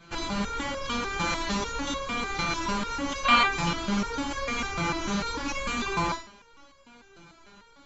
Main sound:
pump